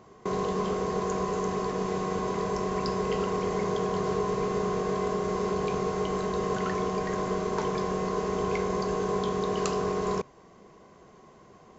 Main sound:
pump